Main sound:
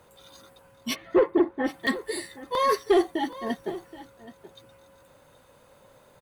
laughter